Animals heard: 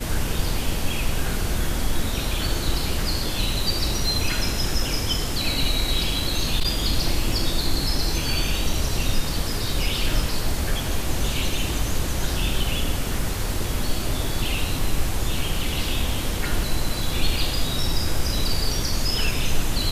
Black-and-white Warbler, Eastern Wood pewee, Ovenbird, Red-eyed Vireo, Winter Wren